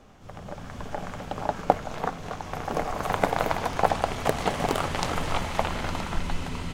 Sound of car driving on gravel; approach, stop, drive off.